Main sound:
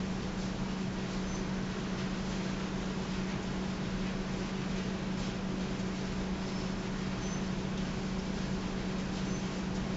pump